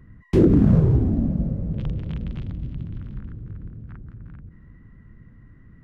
Now please pump the volume high when listening to this one.
A bomb created entirely synthetically. First the whistler is done with Friction, a plugin by Xoxos. Next the explosion, entirely generated with WusikStation. Finally the debris falling imitated with Vinylator, another VST plugin. Enjoy!